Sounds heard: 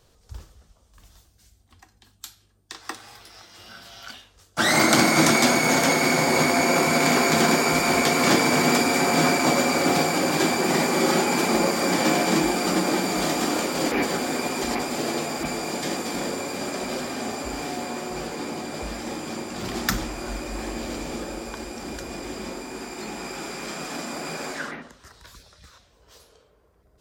coffee machine, footsteps, window open close